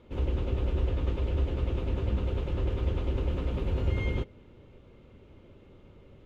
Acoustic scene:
bus